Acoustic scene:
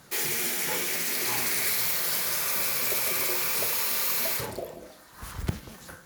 restroom